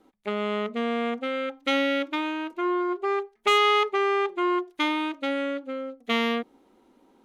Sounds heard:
wind instrument and woodwind instrument, musical instrument, music